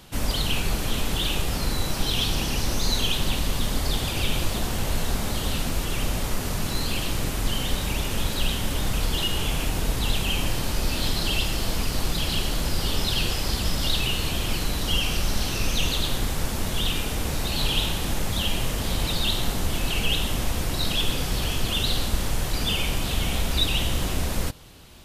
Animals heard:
Black-throated Blue Warbler, Ovenbird, Red-eyed Vireo